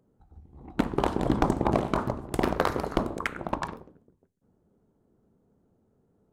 Falling Rock
A large rock wall falling down.
Stone, Rock, Falling